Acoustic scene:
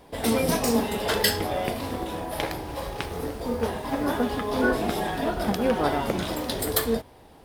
crowded indoor